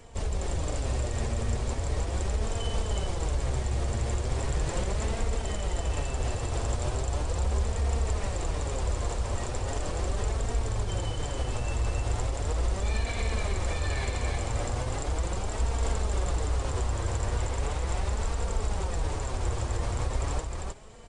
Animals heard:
Black-capped Chickadee, Blue Jay